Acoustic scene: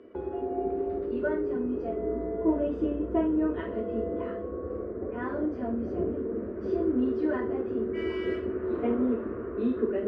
bus